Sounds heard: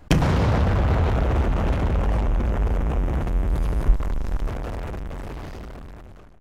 explosion